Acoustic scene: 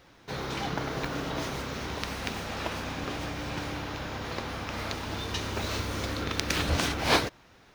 elevator